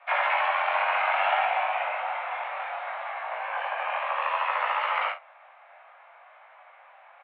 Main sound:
truck